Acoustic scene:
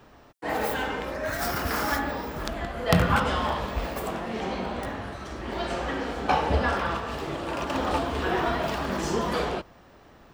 crowded indoor